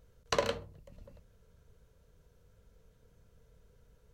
gelbox put down
put down a plastic gelbox on the bathtub
bathroom, down, gelbox, put